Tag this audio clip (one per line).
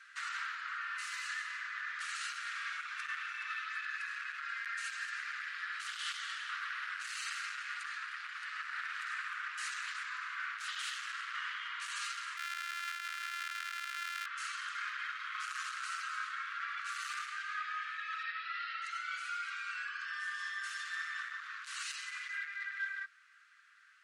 atmosphere
effect
end
experimental
noise
processed